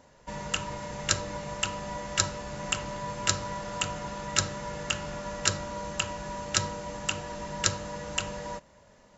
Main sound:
valve